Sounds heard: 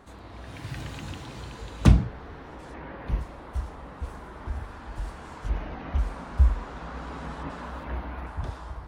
footsteps, wardrobe drawer open close